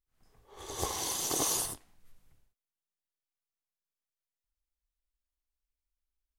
Sip - man
man sipping a drink aloud
canteen, CZ, Czech, drink, drinking, eating, food, man, Pansk, Panska, sip